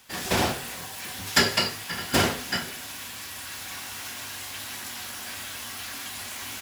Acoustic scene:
kitchen